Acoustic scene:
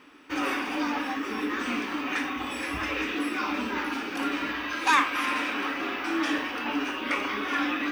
restaurant